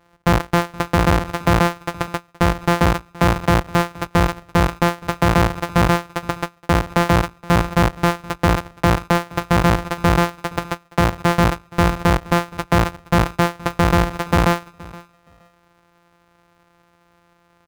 main psybient 2
i think i did this in reason on the redrum. did some psybient stuff the other night.
break, breakbeat, chill, chillout, drums, hip-hop, loop, psybient, psychill, rhythm